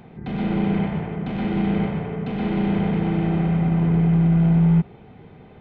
A fairly gentle bit of feedback created by hitting the body of my guitar with my knuckles and holding the chord.
electronic, feedback, guitar, music, noise, processed